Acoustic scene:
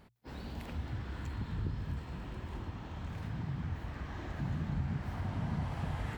street